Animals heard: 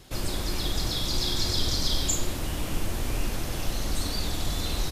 Chipping Sparrow, Eastern Wood pewee, Ovenbird, Unknown